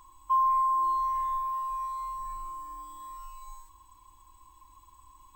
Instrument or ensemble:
glockenspiel